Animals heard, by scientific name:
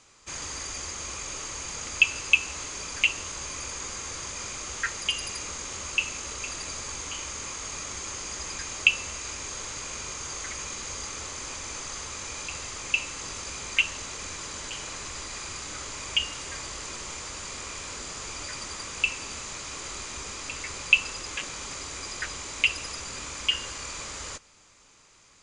Boana bischoffi, Sphaenorhynchus surdus